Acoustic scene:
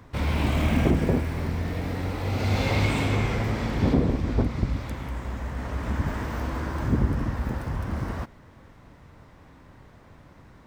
street